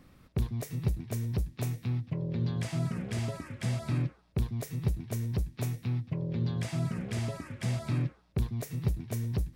call and response xtra bass
Same as Call and Response only with extra bass, Duh!